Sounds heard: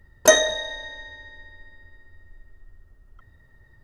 keyboard (musical), musical instrument, music